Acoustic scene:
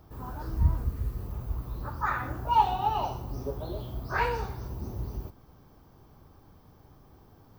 residential area